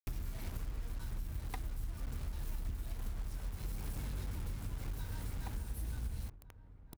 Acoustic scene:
car